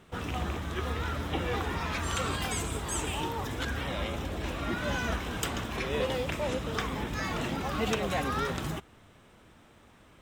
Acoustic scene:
park